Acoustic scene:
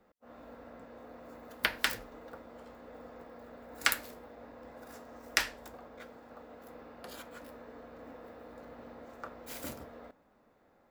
kitchen